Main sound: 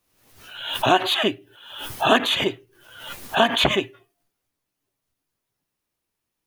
sneeze